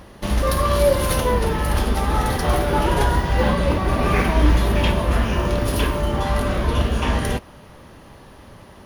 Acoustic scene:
crowded indoor